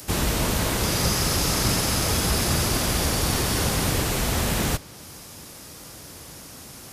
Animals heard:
Red Squirrel